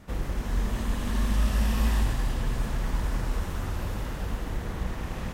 0110 Traffic passing by
Traffic passing by and in the background
20120118
traffic, field-recording